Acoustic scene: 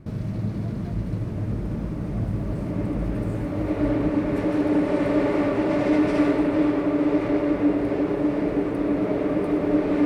subway